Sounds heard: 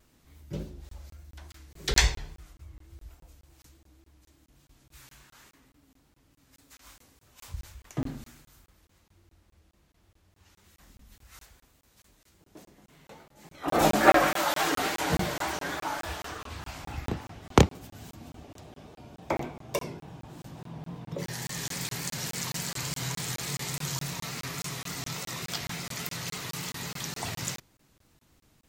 footsteps, light switch, running water, toilet flushing